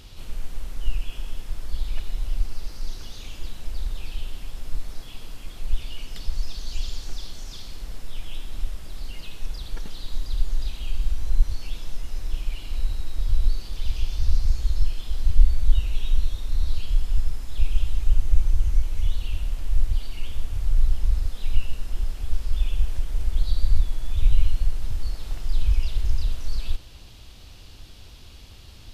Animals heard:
Black-throated Blue Warbler, Eastern Wood pewee, Ovenbird, Red-eyed Vireo, Winter Wren